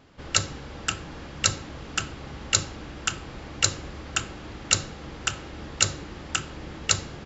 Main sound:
valve